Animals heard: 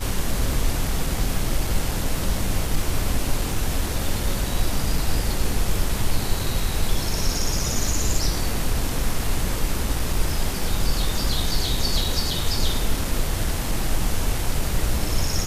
Northern Parula, Ovenbird, Winter Wren